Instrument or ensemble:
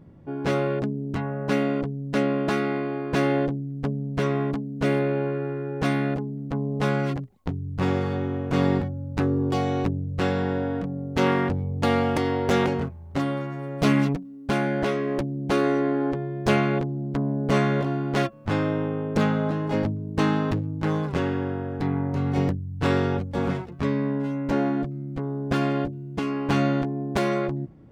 acoustic guitar